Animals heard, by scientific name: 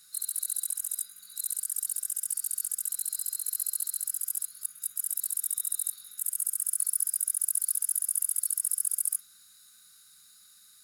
Tettigonia viridissima